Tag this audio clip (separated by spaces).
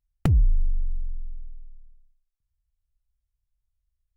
kick bassdrum analog jomox bd